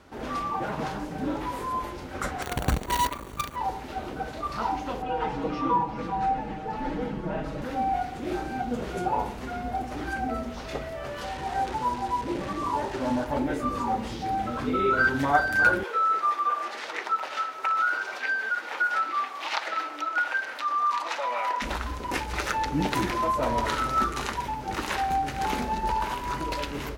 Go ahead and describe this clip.
at the castle
On the way up to the Quedlinburg castle-hill a bloke was playing the flute. Felt just right. PCM-D50 inside mics.
castle, church, fieldrecording, flute, harz, quedlinburg